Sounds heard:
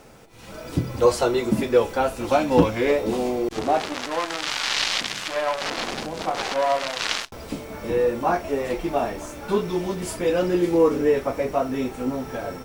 speech, human voice